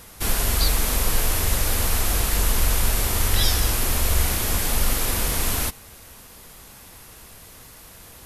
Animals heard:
Hawaii Amakihi